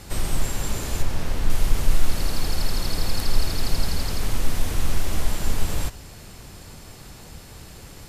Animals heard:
Dark-eyed Junco, Golden-crowned Kinglet